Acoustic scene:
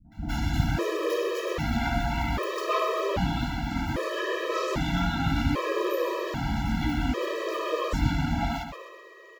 subway station